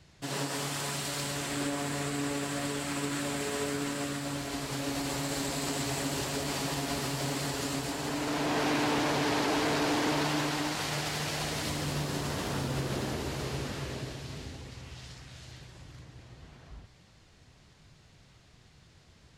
EMALS E-2D Advanced Hawkeye Lauch
Source video description: LAKEHURST, N.J. (Sept. 27, 2011) A U.S. Navy E-2D Advanced Hawkeye aircraft launches using the Electromagnetic Aircraft Launch System (EMALS). EMALS uses stored kinetic energy and solid-state electrical power conversion. This technology permits a high degree of computer control, monitoring and automation. The system will also provide the capability for launching all current and future carrier air wing platforms - lightweight unmanned to heavy strike fighters. (U.S. Navy video/Released).
Advanced, air, airplane, E-2D, EMALS, Hawkeye, launch, lift-off, liftoff, loop, looping, loops, noise, plane, propelled, propeller, repeating, start, turbo, turboprop, twin-turboprop